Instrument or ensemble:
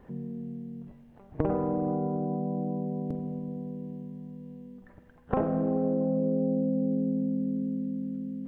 electric guitar